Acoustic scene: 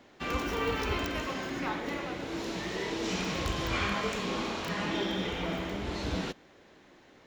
subway station